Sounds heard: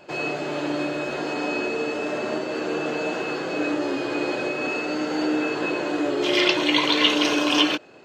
toilet flushing, vacuum cleaner